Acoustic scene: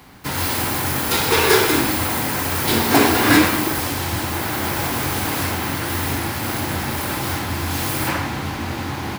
restaurant